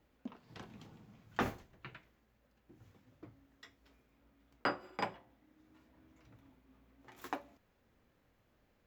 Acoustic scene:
kitchen